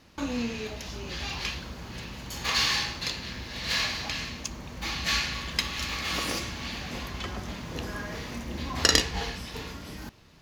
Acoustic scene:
restaurant